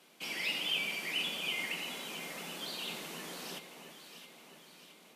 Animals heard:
Red-eyed Vireo, Rose-breasted Grosbeak